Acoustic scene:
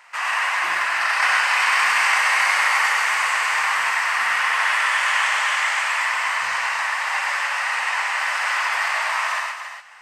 street